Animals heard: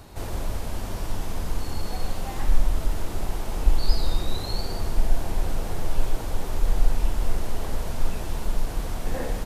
Black-throated Green Warbler, Eastern Wood pewee